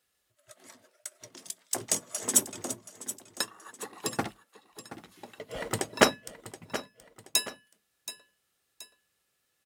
plundering-the-toolbox
Foley for going through a toolbox to find the right tool, screwdriver, hamer, knife etc.